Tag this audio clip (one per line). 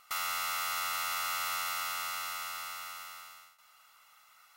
abstract
electronic
freaky
noise
strange
weird